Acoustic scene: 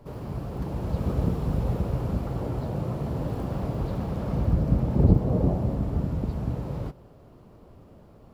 park